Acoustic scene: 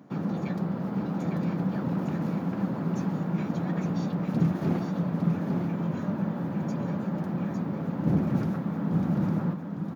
car